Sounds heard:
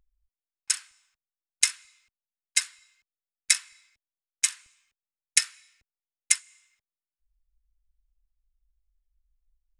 clock, mechanisms